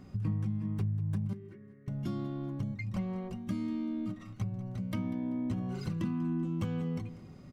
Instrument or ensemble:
acoustic guitar